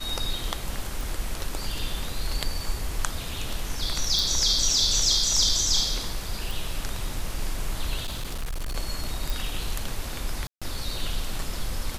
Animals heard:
Black-capped Chickadee, Eastern Wood pewee, Ovenbird, Red-eyed Vireo